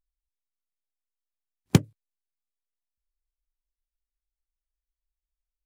Closing book
Closing a book recorded with AT 4033a to Digi003 rack.
bum, hit, close, book, snap